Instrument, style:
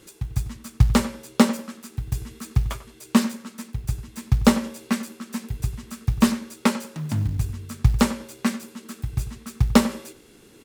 drum kit, rock